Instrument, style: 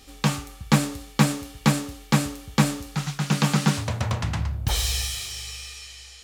drum kit, punk